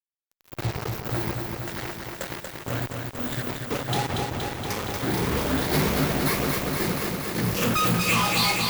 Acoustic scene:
elevator